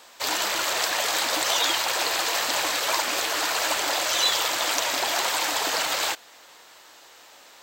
The sound of a river, including some background sounds like birds. The river is medium in size with a good amount of force, but not the most furious river in the world. The water was rushing over stones. Recorded in Australia, and looped in REAPER.
Have a sound request?